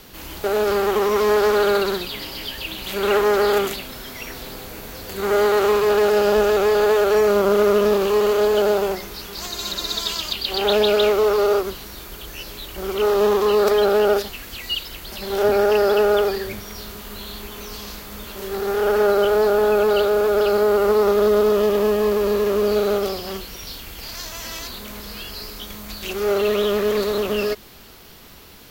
Kimalainen pörrää kukassa, taustalla muut hyönteiset surisevat, pikkulintuja. Kesäinen niitty.
Paikka/Place: Suomi / Finland / Vihti, Hongisto
Aika/Date: 16.06.1993